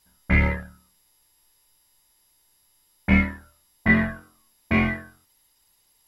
hauptteil einzeln
harmonies with space between for sampling.
freehand, an1-x, syntheline, played, yamaha